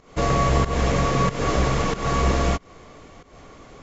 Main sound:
fan